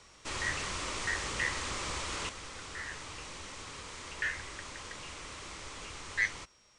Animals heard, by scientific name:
Boana bischoffi